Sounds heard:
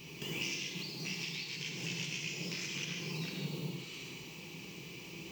bird, wild animals, animal